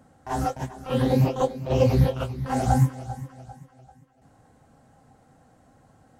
THE REAL VIRUS 11 - VOCOLOOPY - C3
A rhythmic loop with vocal synth artifacts. All done on my Virus TI. Sequencing done within Cubase 5, audio editing within Wavelab 6.
loop, multisample, vocal, vocoded